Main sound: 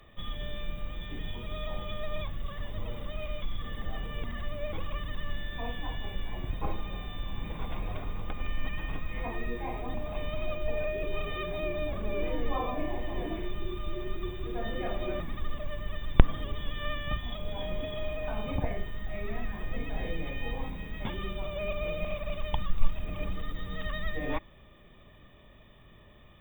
mosquito